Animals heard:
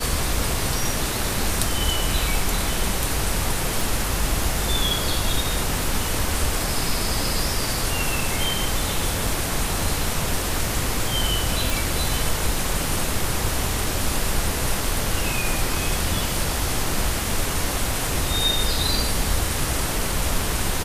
Hermit Thrush, Orange-crowned Warbler